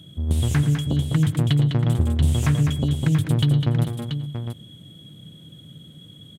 Groove FM8 Es 125BPM-01
bas, loop, 125bpm